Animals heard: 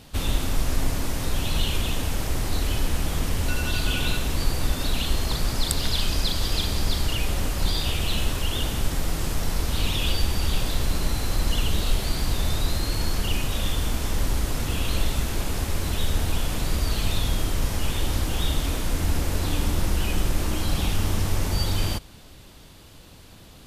Black-throated Green Warbler, Blue Jay, Eastern Wood pewee, Ovenbird, Red-eyed Vireo, Winter Wren